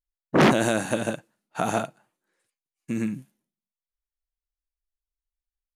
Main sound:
laughter